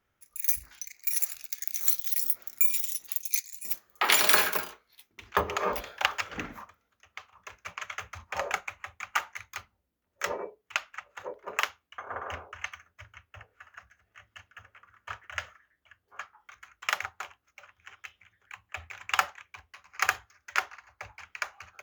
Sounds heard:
keyboard typing, keychain